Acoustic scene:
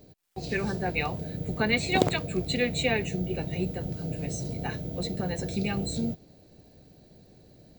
car